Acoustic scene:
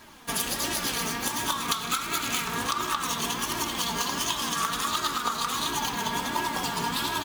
restroom